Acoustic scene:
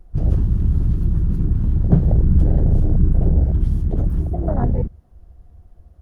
bus